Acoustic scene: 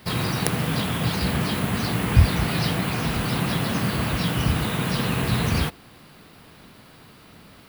park